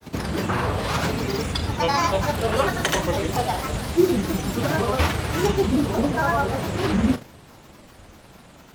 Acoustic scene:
restaurant